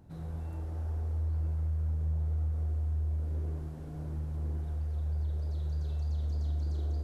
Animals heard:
Ovenbird